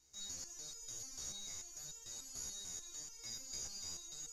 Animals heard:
Spot-winged Antshrike